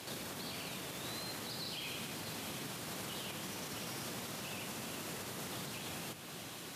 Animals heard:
Eastern Wood pewee, Red-eyed Vireo